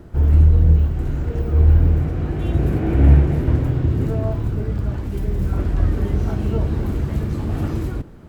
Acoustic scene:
bus